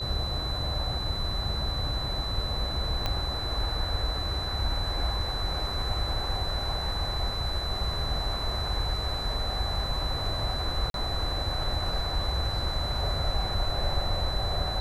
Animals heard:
American Goldfinch